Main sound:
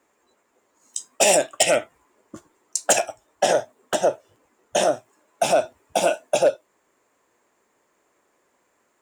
cough